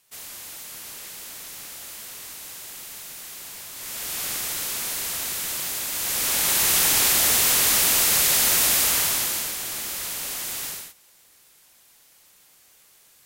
check your volume! Some of the sounds in this pack are loud and uncomfortable.
A collection of weird and sometimes frightening glitchy sounds and drones.
White noise created by importing an image into audacity as raw data.